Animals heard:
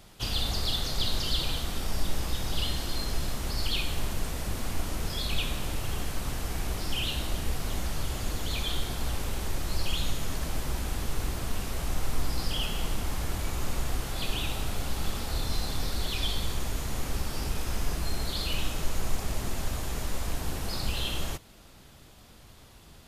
Black-throated Green Warbler, Ovenbird, Red-eyed Vireo